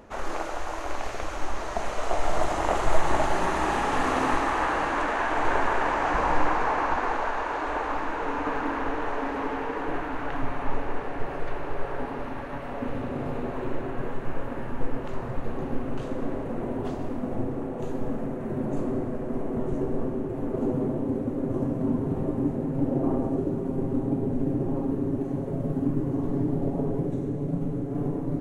Stadt Bus Flugzeug German City
City Bus Airplane
Airplane, Bus, City, Flugzeug, German, Stadt